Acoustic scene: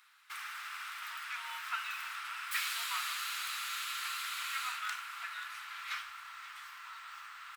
subway